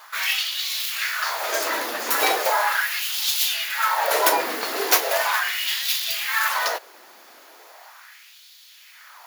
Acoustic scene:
crowded indoor